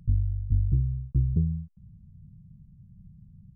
I made this bass melody with fruity loops.
loop, bass